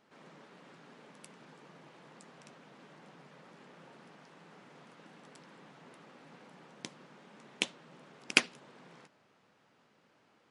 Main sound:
fire